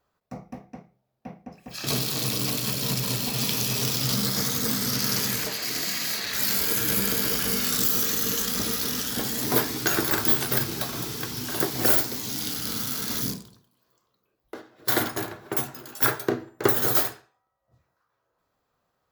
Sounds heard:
cutlery dishes, running water